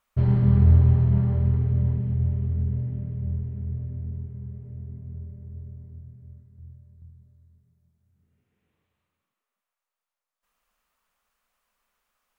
PORTAL LOG IN
warm wooshy login type sound
computer, enter, entrance, login, mnemonic, open, portal, swoosh, warm, warp, whoosh, woosh